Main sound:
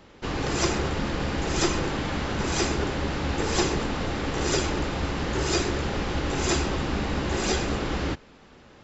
slide rail